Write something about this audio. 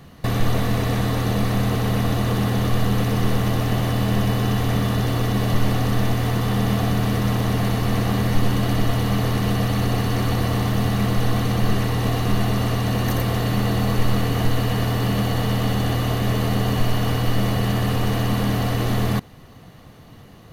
The sound of one of my computers fans and stuff.